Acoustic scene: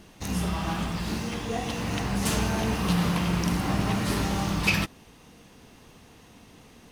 restaurant